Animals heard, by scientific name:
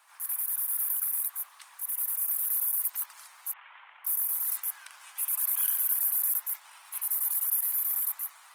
Myopsalta mackinlayi